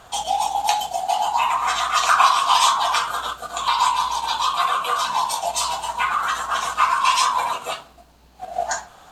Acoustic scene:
restroom